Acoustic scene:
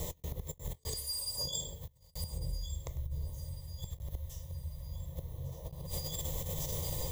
elevator